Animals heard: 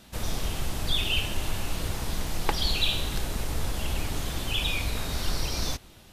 Black-throated Blue Warbler, Red-eyed Vireo